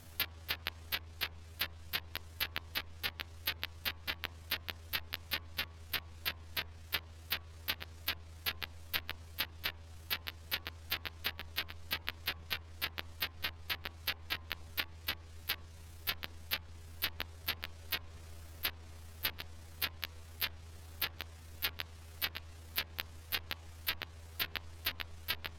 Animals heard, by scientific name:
Phaneroptera falcata